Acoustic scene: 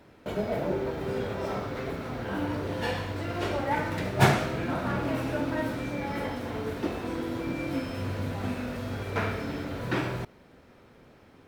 crowded indoor